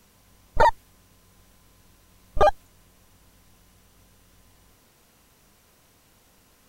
Sound of raw data from a random file, processed with an old DAW. Edited with Audacity (converted to stereo).
binary, bleep, code, computer, data, digital, dos, electronic, emi, file, loading, noise, pc